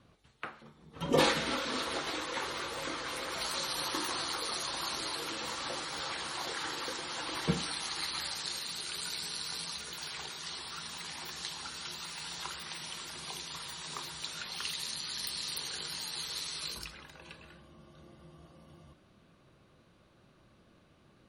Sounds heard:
running water, toilet flushing